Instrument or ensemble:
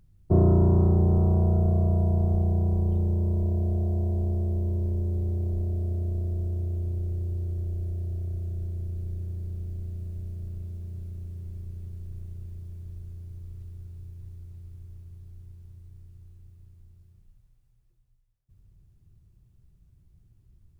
grand piano